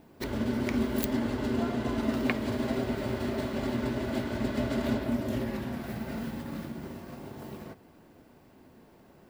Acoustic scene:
kitchen